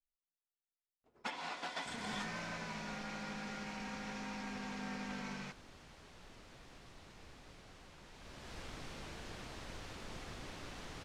Car Ignition and Idle
Just turning over the engine, letting it run for a moment, then switching off.
ignition, start